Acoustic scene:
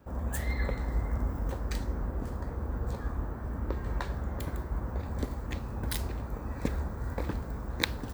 park